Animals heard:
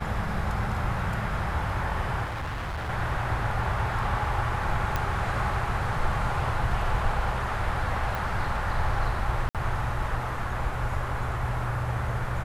Ovenbird